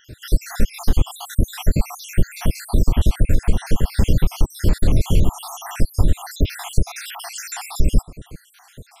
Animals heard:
Blackburnian Warbler, Red-eyed Vireo